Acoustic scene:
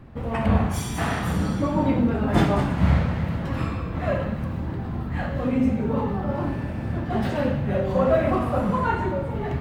restaurant